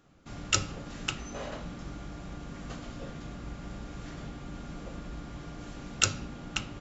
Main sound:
valve